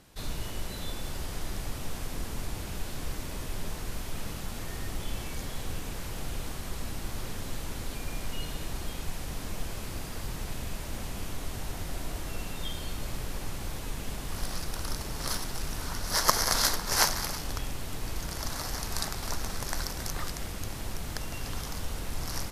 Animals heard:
Hermit Thrush, Ovenbird